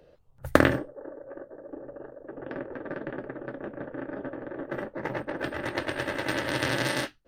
Coin Spin - 5
money, pay, payment, buy, ding, metal, falling, shop, drop, move, finance, coins, coin, dropping, spinning, spin